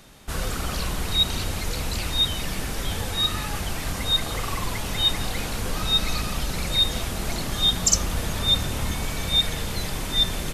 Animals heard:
Pygmy Batis, Red-backed Scrub-Robin